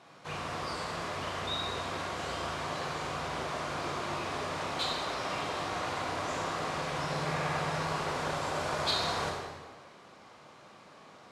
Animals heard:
Gray Catbird, Red-winged Blackbird